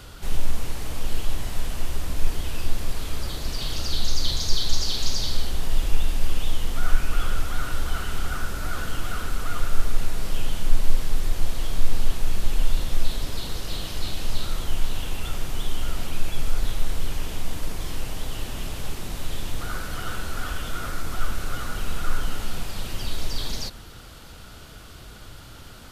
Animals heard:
American Crow, American Robin, Ovenbird, Red-eyed Vireo